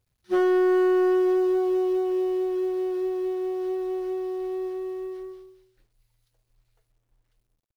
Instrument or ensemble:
tenor saxophone